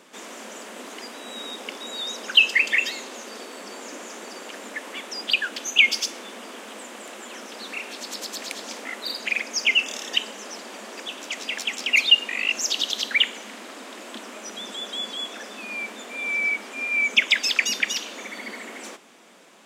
20160414 nightingale.windy.01
Nightingale singing in foreground, background with murmur of wind + stream + other birds calling. Audiotechnica BP4025 inside blimp, Shure FP24 preamp, PCM-M10 recorder. Recorded near La Macera (Valencia de Alcantara, Caceres, Spain)
field-recording, nature, birds, wind, spring, nightingale